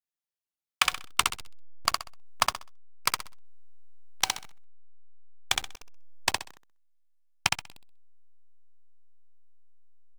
Buttons from the faceplate of an old Tektronix waveform / oscilloscope. Sennheiser ME66 to M Audio Delta
button, dial